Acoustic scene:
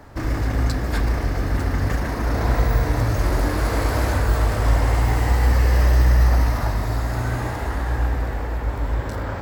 street